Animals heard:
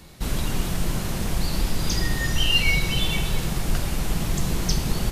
Eastern Wood pewee, Hermit Thrush, Red-eyed Vireo